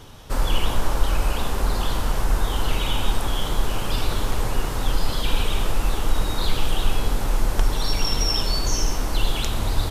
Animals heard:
Black-capped Chickadee, Black-throated Green Warbler, Red-eyed Vireo